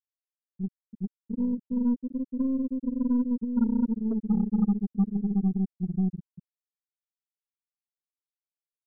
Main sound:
sigh